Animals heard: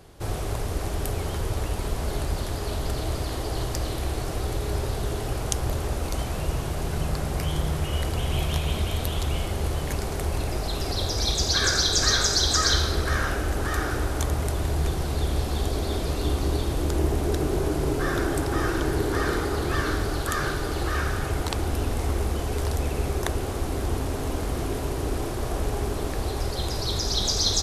American Crow, Great Crested Flycatcher, Ovenbird